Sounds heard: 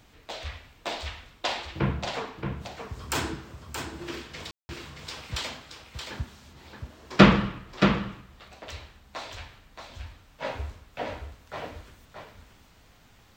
footsteps, wardrobe drawer open close